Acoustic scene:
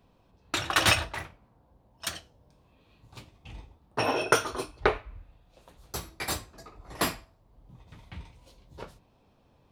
kitchen